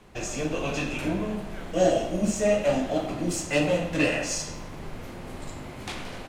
MTA Platform Announcement in Spanish
NYC subway platform, MTA announcement in Spanish (IRT line, downtown, likely Chambers Street Station).
*Rights to use the announcement portion of this audio may need to be obtained from the MTA and clearance from the individual making the announcement.